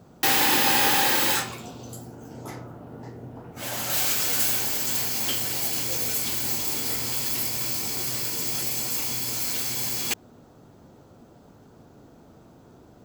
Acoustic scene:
restroom